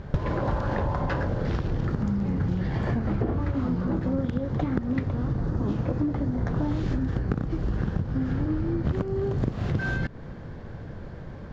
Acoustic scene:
elevator